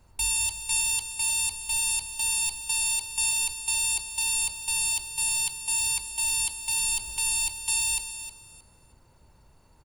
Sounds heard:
alarm